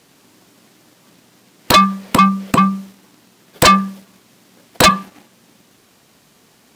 Cartoon Plug
Searched everywhere for this sound and was astonished not to find it. Very basic slap of the bare palm over the opening of an empty glass bottle, while holding the bottle in the other hand.
I don't have good equipment or environment, but I figured you all could use it anyway if there's nothing else out there.
Recorded with iPhone 4S built-in mic.
hit, pling, glass, plop, bottle, bop, smack, hand, palm, empty, glass-bottle, plug, cartoon, slap, pop